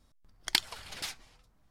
Measuring Tape #10
Sound of a measuring tape being extended.
hardware, music152, tool, measuring, measuring-tape, tape